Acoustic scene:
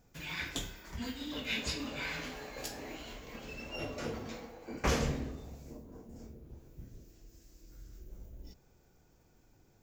elevator